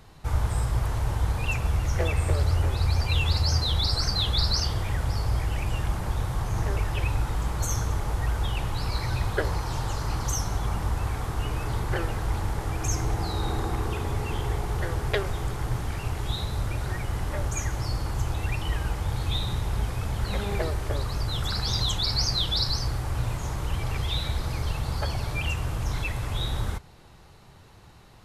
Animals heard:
Baltimore Oriole, Common Yellowthroat, Eastern Kingbird, Eastern Towhee, Red-winged Blackbird, unidentified bird